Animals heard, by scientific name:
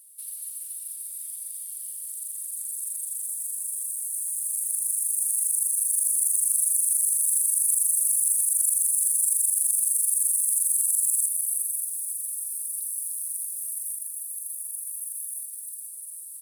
Tettigonia caudata